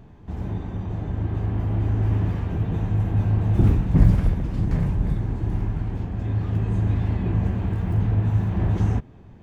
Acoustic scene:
bus